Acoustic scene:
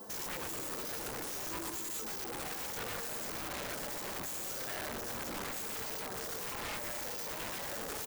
crowded indoor